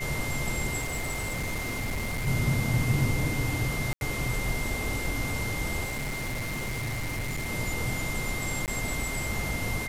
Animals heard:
Golden-crowned Kinglet